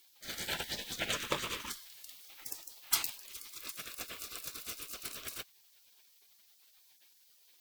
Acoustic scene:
restroom